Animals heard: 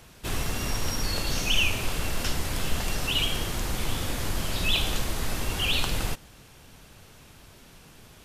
Black-throated Green Warbler, Red-breasted Nuthatch, Red-eyed Vireo